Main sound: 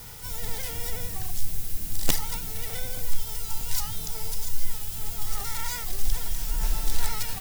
mosquito